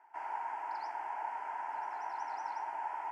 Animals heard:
Dusky Flycatcher, MacGillivray's Warbler